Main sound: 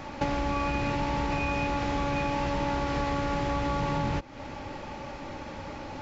fan